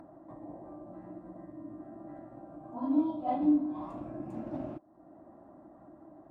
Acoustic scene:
elevator